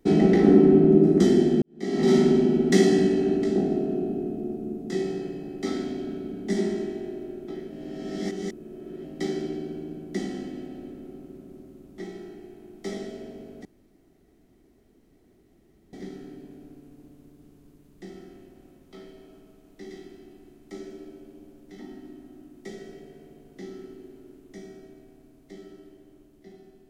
Spring Drum (2)
spring striking metal
drumhead, spring, spring-drum